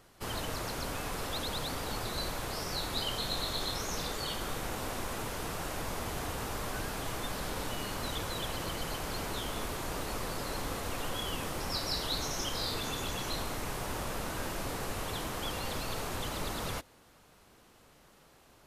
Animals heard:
Fox Sparrow